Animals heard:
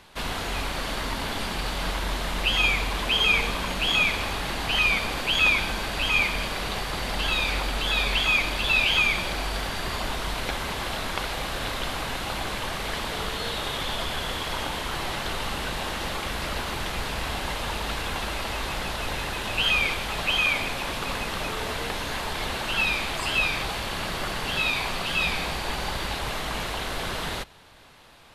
Brown Jay